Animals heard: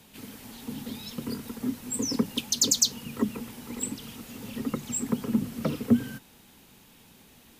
Mariqua Sunbird